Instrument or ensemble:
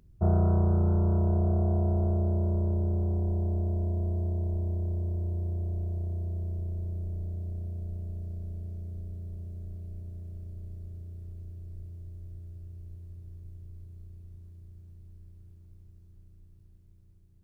grand piano